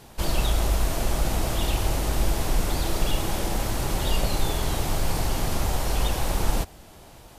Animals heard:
Eastern Wood pewee, Red-eyed Vireo